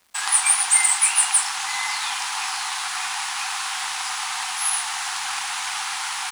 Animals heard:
Chestnut-capped Brushfinch, Yellow-backed Oriole